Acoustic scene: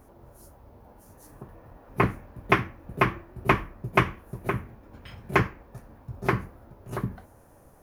kitchen